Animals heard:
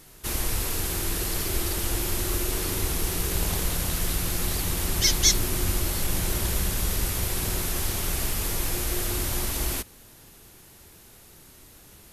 Hawaii Amakihi